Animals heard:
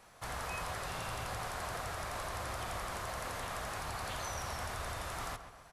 Red-winged Blackbird